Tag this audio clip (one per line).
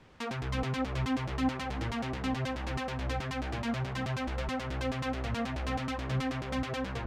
progression
synth
phase
140-bpm
bassline
techno
distorted
bass
sequence
trance
pad
beat
melody